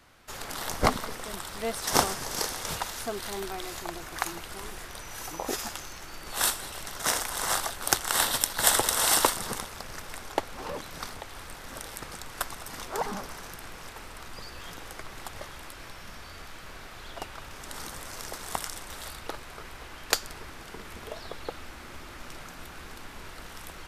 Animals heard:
Black-capped Chickadee, Black-throated Green Warbler, Red-eyed Vireo